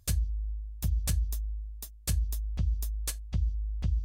120GHroove 60BPM SUB
120BPM loop made with HAMMERHEAD.
loop, drum-loop, rhythm, 120-bpm, beat, percussion-loop